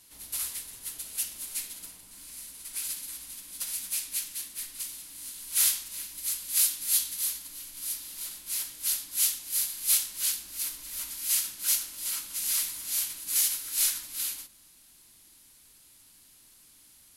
PressureCooker Variations
Pressure cooker with hot air and pressure release variations. Recorded with Zoom H4nsp.
air, cooker, hot, pressure, pressure-cooker, steam, variations